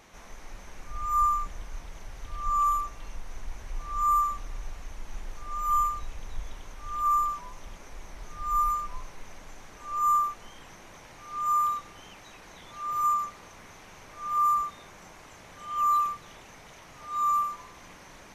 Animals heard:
Tropical Boubou